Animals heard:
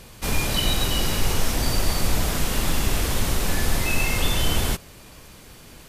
Black-throated Green Warbler, Hermit Thrush